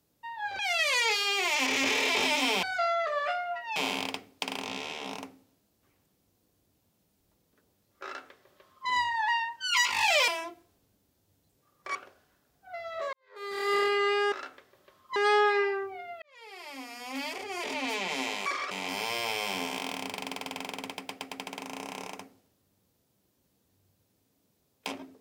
Creaking wooden door 03
Recorded in my bathroom, the wood door is pretty light. Opening.
with h5+sgh6
bright, close, creak, creaking, door, light, old, open, squeak, squeaking, squeaky, wood, wooden